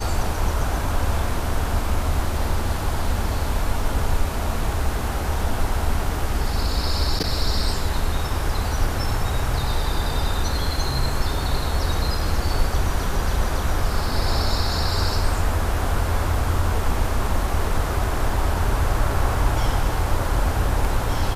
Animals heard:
Blackburnian Warbler, Pine Warbler, Winter Wren, Yellow-bellied Sapsucker